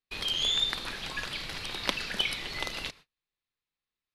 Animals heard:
Iiwi